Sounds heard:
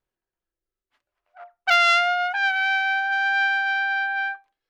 trumpet, brass instrument, musical instrument, music